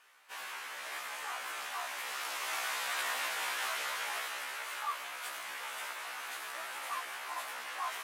Content warning
I recorded this sound while walking to the firth of forth in Scotland near the town of Kirkcaldy. In the distance you can hear dogs barking.
seaside, waves, shore, beach, water, sea, coast, wave